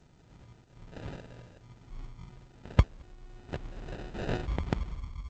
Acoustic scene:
elevator